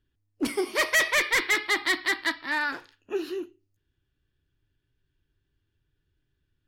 witchy laugh 5
A witchy laugh.
woman, female, witch, laugh, granny, witchy, girl, grandma